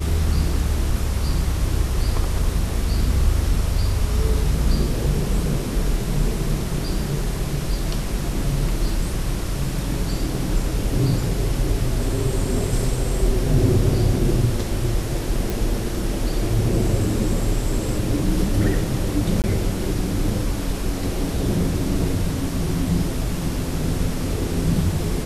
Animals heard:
White-tipped Dove